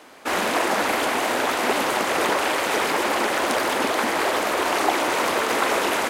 A nice loopable recording of the creek at bobolink trail in Boulder, Colorado.